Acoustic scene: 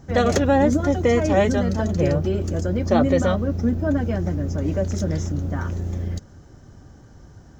car